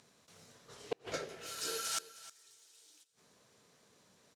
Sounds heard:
running water